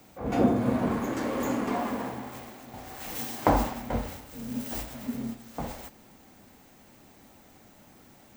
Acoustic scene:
elevator